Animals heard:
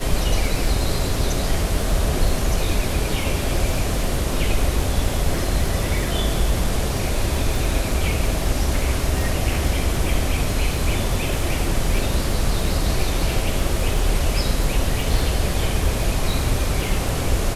Common Yellowthroat, Great Crested Flycatcher, unidentified bird